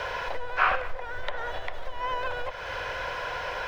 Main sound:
mosquito